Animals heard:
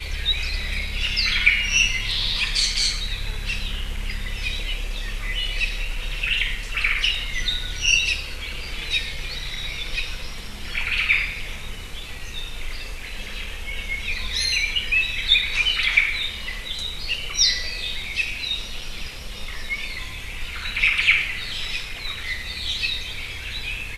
Apapane, Hawaii Amakihi, Iiwi, Omao, Red-billed Leiothrix